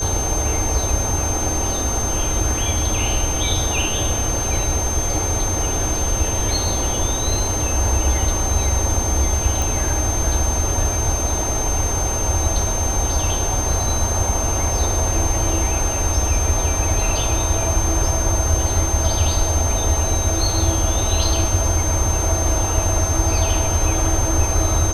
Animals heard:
Eastern Wood-Pewee, Red-eyed Vireo, Scarlet Tanager